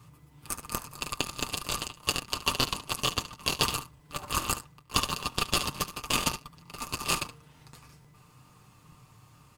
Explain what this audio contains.
Pills in Bottle Open
Pills shaking in an open bottle.
pills, bottle, open